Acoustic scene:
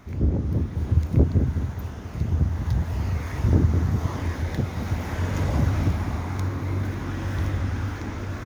residential area